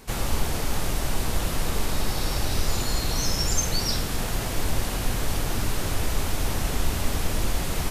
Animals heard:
Black-throated Green Warbler, Brown Creeper, Ovenbird